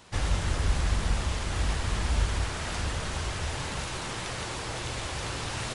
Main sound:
thunder